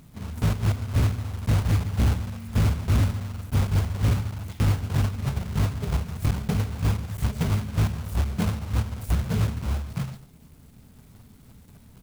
El furruco o furro es un tambor con cuero y una varilla, Suele utilizarse en la música tradicional navideña, así como en la gaita zuliana y los aguinaldos.Tambien se utiliza, en algunos pueblos, en la parranda.está constituido por una caja de madera, cilíndrica y ligeramente cónica, está cubierta por una membrana de cuero seco, vibrante. fijada al tambor con tirantes metálicos, de modo de poder templarla de acuerdo a las necesidades y gusto del intérprete. En el centro de la membrana va fijada una espiga de madera, de poco más de un centímetro de diámetro, cuyo extremo, romo, va engastado en el cuero, y es atado fuertemente por el lado opuesto de la membrana. Dicha espiga de madera, de unos 7 centímetros de longitud, tiene forma cónica, y va aguzada en la punta. Esto tiene por objeto el que en el extremo libre va colocada una varilla de caña, de unos 125 centímetros de longitud.
cuero, furro, Furruco, gaitas, musica, parranda-venezolana, percusion